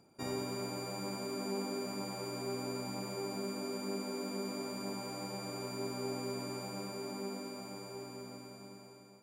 PPG Digital Organ Leadpad G#2
This sample is part of the "PPG
MULTISAMPLE 002 Digital Organ Leadpad" sample pack. It is an
experimental sound consiting of several layers, suitable for
experimental music. The first layer is at the start of the sound and is
a short harsh sound burst. This layer is followed by two other slowly
decaying panned layers, one low & the other higher in frequency. In
the sample pack there are 16 samples evenly spread across 5 octaves (C1
till C6). The note in the sample name (C, E or G#) does not indicate
the pitch of the sound but the key on my keyboard. The sound was
created on the PPG VSTi. After that normalising and fades where applied within Cubase SX.
ppg, digital, experimental